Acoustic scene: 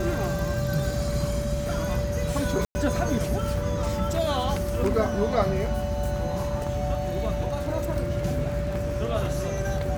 street